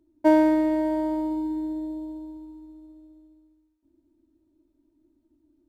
Sampling of my electro acoustic guitar Sherwood SH887 three octaves and five velocity levels
acoustic, multisample, guitar